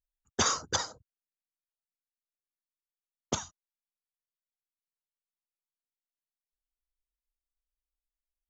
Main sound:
cough